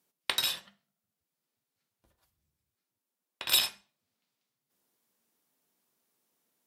Fork Onto Table
A fork being placed onto a wooden table. Recorded using a Neumann KM185 and a Sound Devices 552.
cutlery, fork, hits, knife, metal, spoon, table, wooden